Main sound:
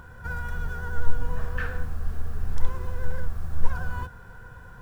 mosquito